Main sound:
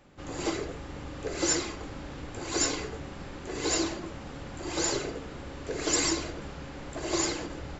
slide rail